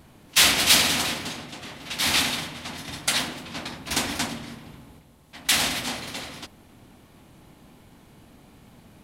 Scrap Metal Rummaging
Bang, Boom, Crash, Friction, Hit, Impact, Metal, Plastic, Smash, Steel, Tool, Tools